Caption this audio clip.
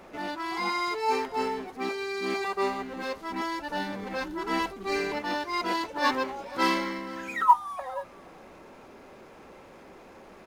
Dog singing, while accordion is being played. Voices in background. Norwegian. Tascam DR-100.
dog, accordion, bark, laughter